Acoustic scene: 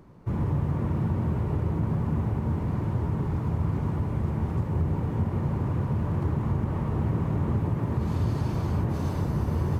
car